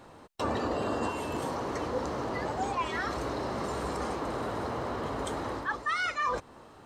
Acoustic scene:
park